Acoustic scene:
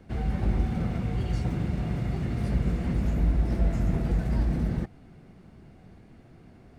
subway